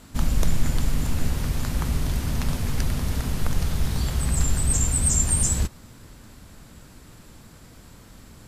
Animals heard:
Blackburnian Warbler, Golden-crowned Kinglet